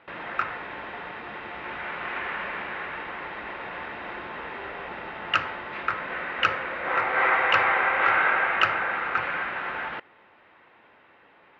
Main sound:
valve